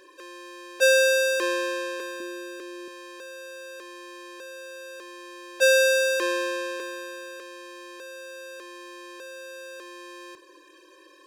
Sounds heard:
ringtone, telephone, alarm